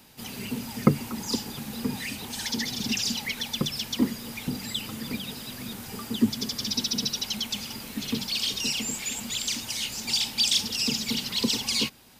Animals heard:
Mariqua Sunbird, Red-cheeked Cordonbleu, Scarlet-chested Sunbird, White-browed Sparrow-Weaver